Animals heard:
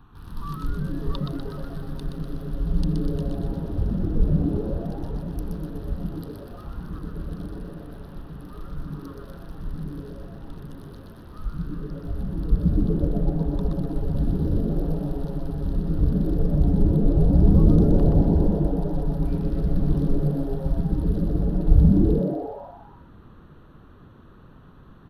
Canada Goose, Mallard